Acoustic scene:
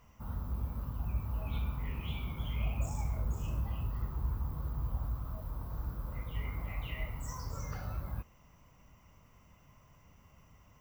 park